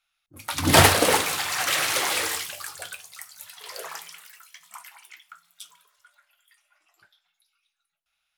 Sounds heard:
bathtub (filling or washing), splash and splatter, liquid, domestic sounds and home sounds